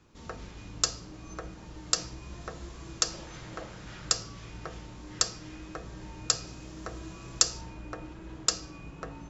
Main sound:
valve